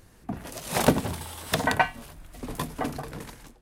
A pile of garbage got flipped.